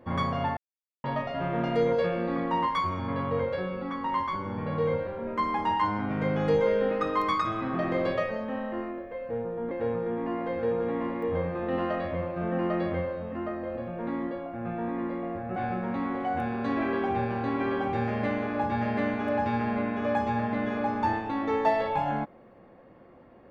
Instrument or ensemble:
solo piano